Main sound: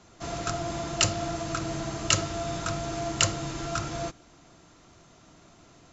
valve